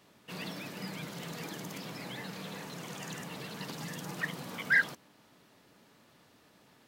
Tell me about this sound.
20060425.dehesa.ambiance
ambiance in an open, savannah-like oak woodland (Spanish Dehesa) during spring. Lots of insects and birds (stork, kite, beeaters, etc), and of course an airplane. Recorded near Dehesa de Abajo, Puebla del Río, Sevilla. Sennheiser ME62 > iRiver H120 / ambiente de una dehesa en primavera.